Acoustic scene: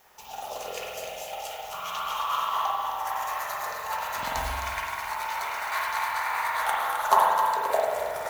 restroom